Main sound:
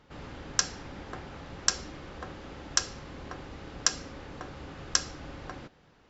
valve